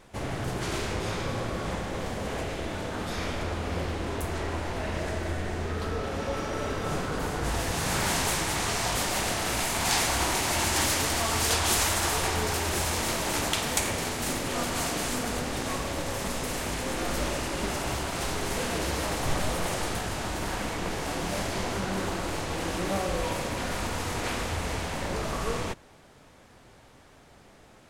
winkel centrum 2 AB
Shopping mall , recorded with DPA miniatures AB setting